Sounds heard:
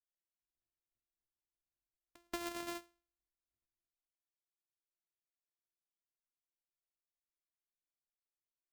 cutlery and silverware, domestic sounds and home sounds